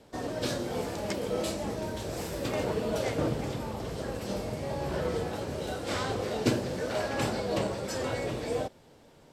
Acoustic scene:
crowded indoor